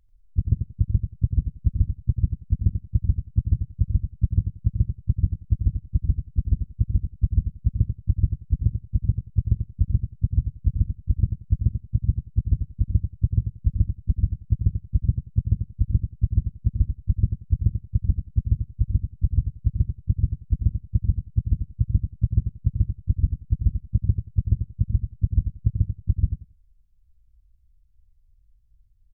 heartbeat-140bpm-limited
A synthesised heartbeat created using MATLAB. Limited using Ableton Live's in-built limiter with 7 dB of gain.
body, heart, heart-beat, heartbeat, human, synthesised